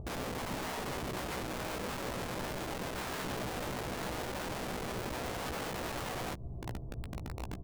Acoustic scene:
car